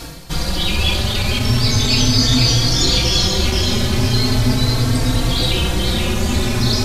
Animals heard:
Chestnut-sided Warbler, Indigo Bunting, Mourning Warbler, Pine Warbler, Red-eyed Vireo